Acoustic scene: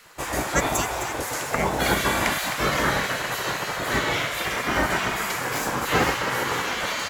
cafe